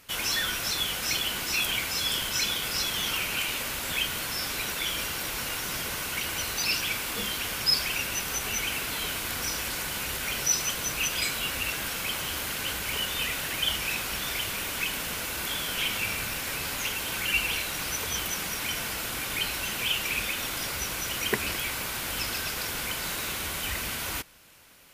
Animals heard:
Collared Sunbird, Little Bee-eater